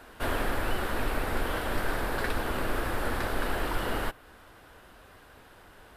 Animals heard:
Scarlet Tanager